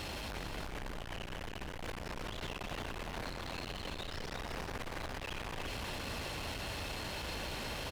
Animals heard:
Black-throated Green Warbler, Red-eyed Vireo